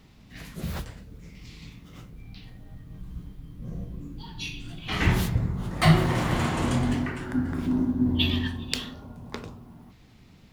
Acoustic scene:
elevator